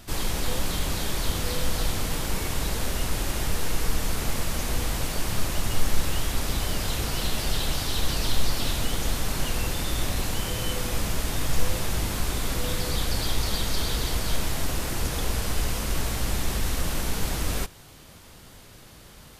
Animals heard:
Hermit Thrush, Mourning Dove, Ovenbird, Rose-breasted Grosbeak